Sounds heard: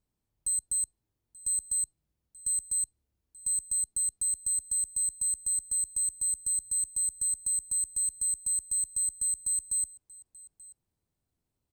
alarm